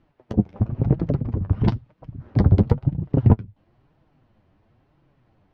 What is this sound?
This is the sound of book pages being flipped